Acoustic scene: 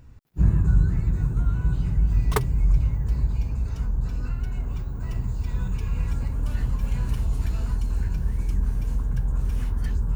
car